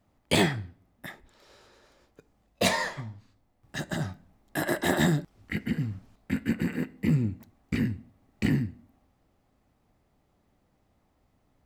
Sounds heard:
cough, respiratory sounds